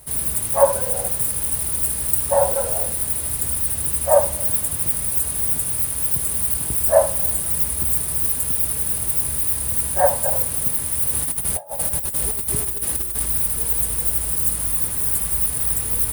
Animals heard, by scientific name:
Decticus albifrons